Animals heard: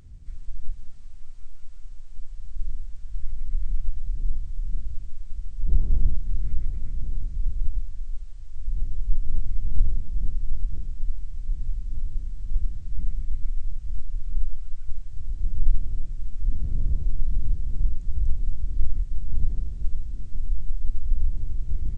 Band-rumped Storm-Petrel